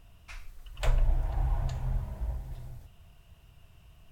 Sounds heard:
sliding door, door, domestic sounds and home sounds